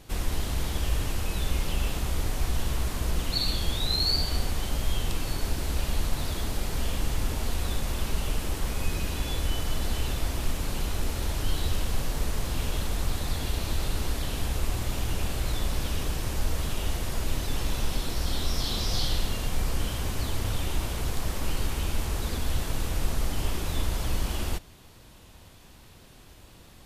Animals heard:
Blue-headed Vireo, Eastern Wood pewee, Hermit Thrush, Ovenbird, Red-eyed Vireo